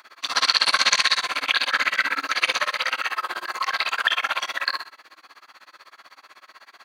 Kitchen-Sink-Drain-6
This is a stereo recording of me draining my kitchen sink. I filled my sink about half full (it is a dual, stainless steel sink). It was recorded with my Rockband USB Stereo Microphone. It was edited and perfected in Goldwave v5.55. I pulled the stopper from the sink, and within 5-8 seconds, a vortex forms, and the rest is history! This is gotta be one of my top 10 clearest recordings yet! Enjoy.
drain, gargle, glub, plug, plughole, sink, sqeal, squeally, vortex